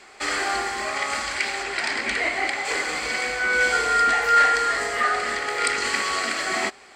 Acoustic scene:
cafe